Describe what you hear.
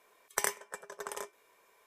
56 recordings of various manipulations of an (empty) can of coke on a wooden floor. Recorded with a 5th-gen iPod touch. Edited with Audacity